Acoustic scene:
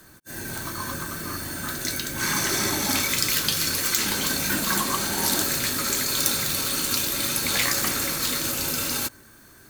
restroom